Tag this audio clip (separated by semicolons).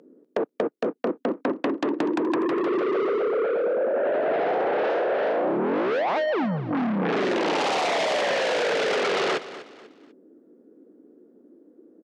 zap; kick; warp; lfo